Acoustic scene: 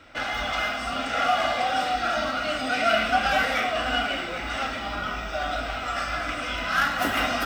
cafe